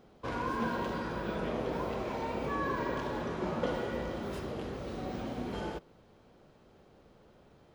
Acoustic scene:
cafe